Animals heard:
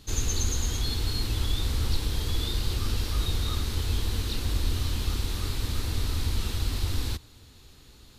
American Crow, Black-throated Green Warbler, Eastern Wood pewee, Winter Wren